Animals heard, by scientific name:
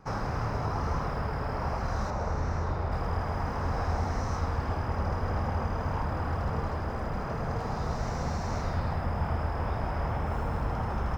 Magicicada cassini